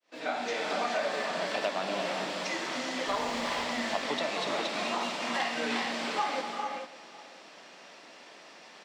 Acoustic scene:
restaurant